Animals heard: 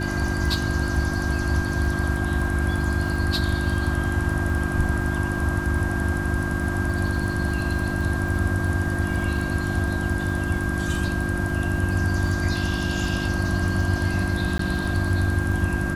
Common Grackle, Red-winged Blackbird, Song Sparrow, Swamp Sparrow, Wood Thrush